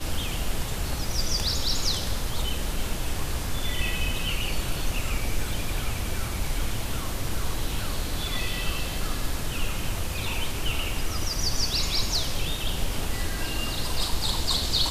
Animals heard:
American Robin, Chestnut-sided Warbler, Golden-crowned Kinglet, Ovenbird, Red Squirrel, Red-eyed Vireo, Wood Thrush